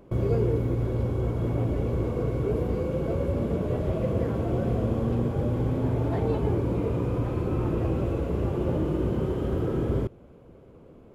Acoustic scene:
subway